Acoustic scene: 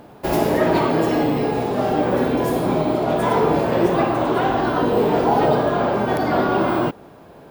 cafe